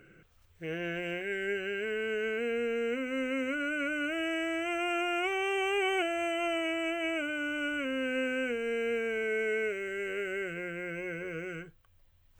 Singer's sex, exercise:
male, scales